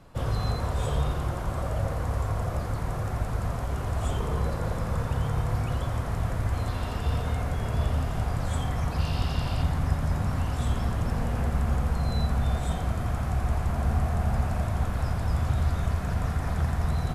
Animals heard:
American Goldfinch, Black-capped Chickadee, Common Grackle, Red-winged Blackbird, unidentified bird